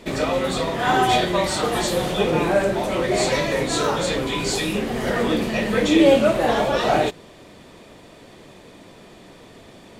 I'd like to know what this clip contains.
Fast Food restaurant2
Inside a American fast-food restaurant from seating area.
atmospheric, people, atmos, ambiance, restaurant, white-noise, background-sound, inside, field-recording, general-noise, background, soundscape, ambient, ambience, urban, fast-food, atmo, walla, atmosphere